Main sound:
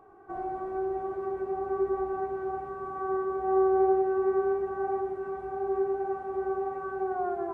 alarm